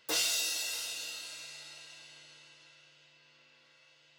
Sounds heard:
crash cymbal, cymbal, percussion, musical instrument, music